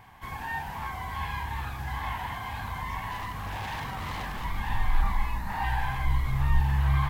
A swarm of geese over my house, recorded with a tascam dr-07 mkII and processed with voxengo's voxformer.